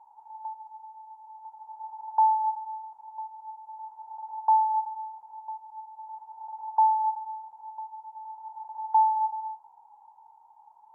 A sine wave with a reverb and delay, with a reverse-reverb underneath.
ping, sonar, sub, submarine